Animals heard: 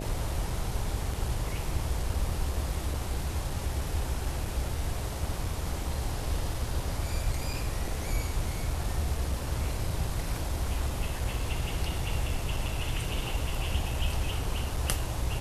Great Crested Flycatcher